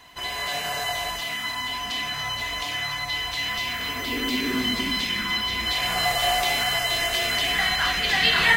A kinda spooky and experimental ambient sounds, could be something specific or broad and there are different parts to single out or crop.
-Sputnik